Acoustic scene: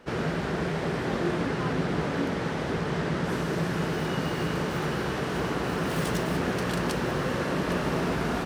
subway station